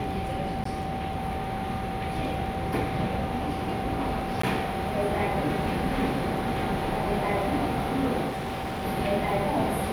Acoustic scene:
subway station